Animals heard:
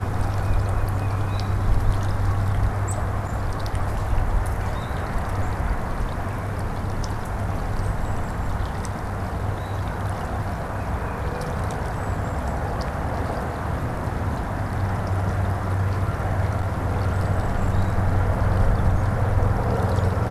Black-capped Chickadee, Tufted Titmouse